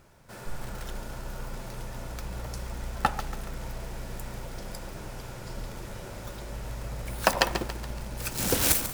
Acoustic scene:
restaurant